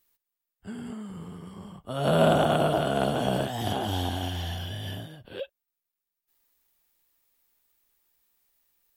Single groaning zombie. Syncs at 08.24.14.